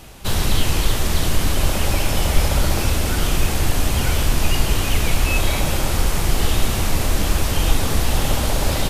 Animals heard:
Black-throated Green Warbler, Ovenbird, Red-eyed Vireo, Wood Thrush